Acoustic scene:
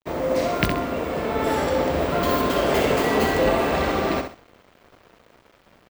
restaurant